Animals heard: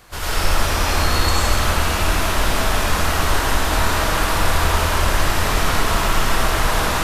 Black-throated Green Warbler, Eastern Chipmunk